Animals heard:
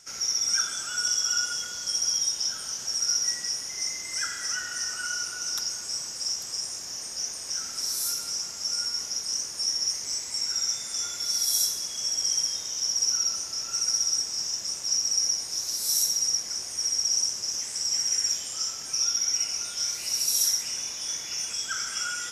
Amazonian Grosbeak, Black-faced Antthrush, Buff-breasted Wren, Plumbeous Antbird, White-throated Toucan, unidentified bird